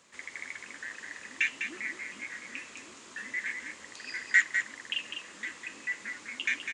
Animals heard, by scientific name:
Boana bischoffi, Dendropsophus minutus, Leptodactylus latrans, Sphaenorhynchus surdus